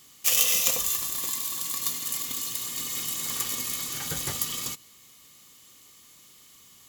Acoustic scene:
kitchen